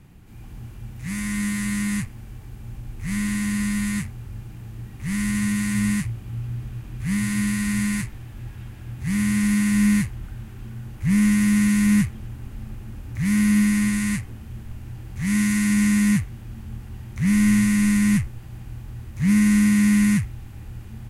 Cell Phone Vibrate
University, Elaine, Koontz, Park, Point